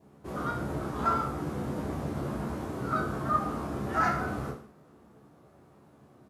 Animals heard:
Canada Goose